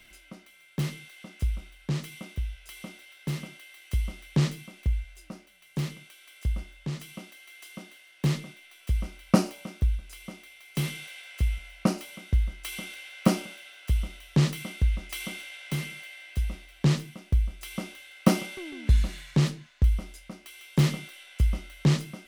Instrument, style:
drum kit, jazz